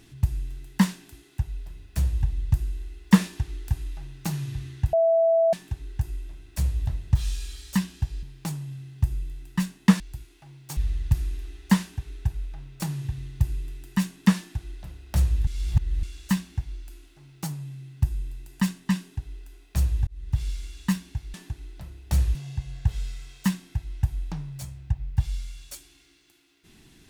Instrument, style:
drum kit, soul